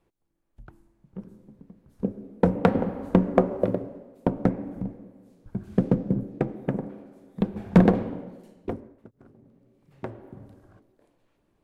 car.ampli.driving2
amplitud-automobile- driving.go
amplitud-automobile, driving, go